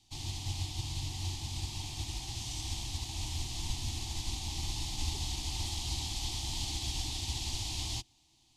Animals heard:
Gray Catbird